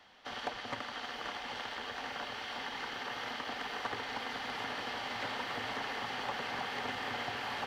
Water boiling in a kettle
The sound of water heating up and boiling in a kettle
kettle, water, liquid, boiling, bubbling, bubbles, boiling-water